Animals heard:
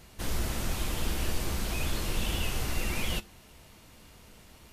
Black-throated Blue Warbler, Red-eyed Vireo, Scarlet Tanager